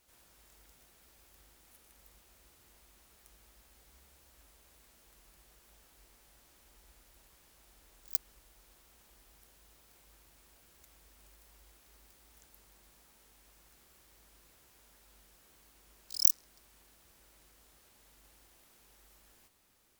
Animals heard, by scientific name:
Melanogryllus desertus